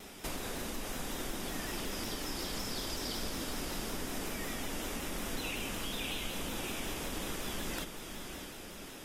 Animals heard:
Hermit Thrush, Ovenbird, Red-eyed Vireo